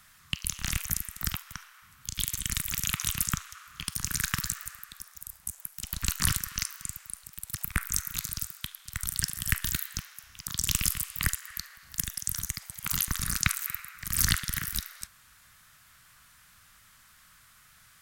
Schmatzschmatz proc
The sound of noodles (with sauce) touched by a spoon. Recorded with two RHODE NT 5 directly into a Presonus Firepod. Processed with SubBass and Reverb/Hall.
disgusting, larva, noise, noodles, processed, schmatz